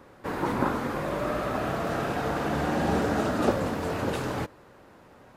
Sound of the city
Sounds of city of Pisa (Italy) 31/08/2017.
Cras, motorbikes, people, an aeroplane, pigeons, and then so...
cars, soundscape, italy